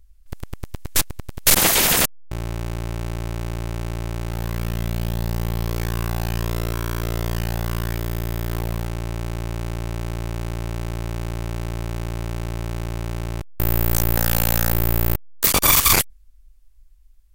created by importing raw data into sony sound forge and then re-exporting as an audio file.
raw, clicks, glitches